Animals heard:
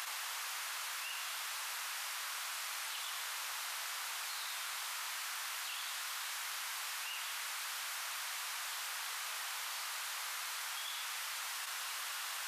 Blue-headed Vireo